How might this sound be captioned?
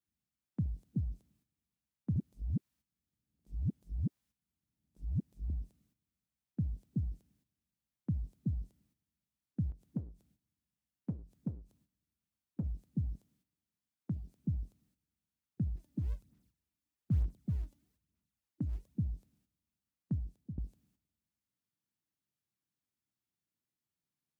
heartbeat reverb1
Heart beat sound created in FL Studio.
beat, pulse, heartbeat, heart